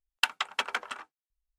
Pressing buttons plastic ones in a studio atmosphere with a Zoom H6.